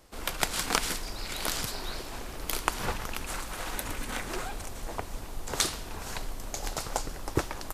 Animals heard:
Common Yellowthroat